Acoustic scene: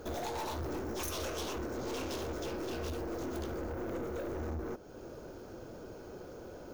restroom